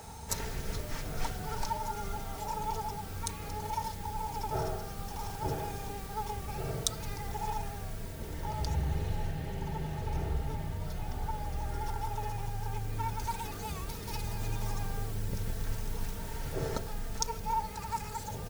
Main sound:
mosquito